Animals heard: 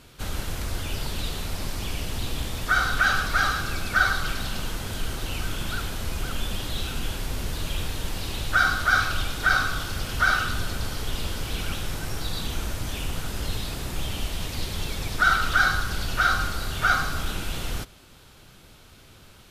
American Crow, Chipping Sparrow, Red-eyed Vireo